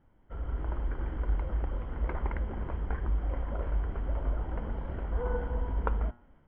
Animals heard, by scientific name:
Dendropsophus cruzi